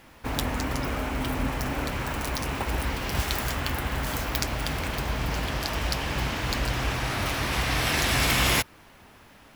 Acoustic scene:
street